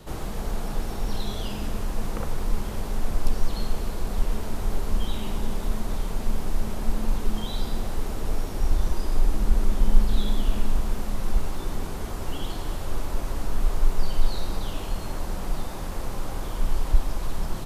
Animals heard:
Black-throated Green Warbler, Blue-headed Vireo, Ovenbird